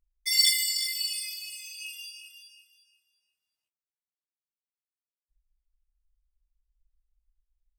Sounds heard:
chime, bell